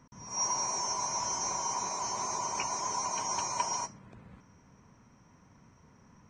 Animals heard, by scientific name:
Psaltoda plaga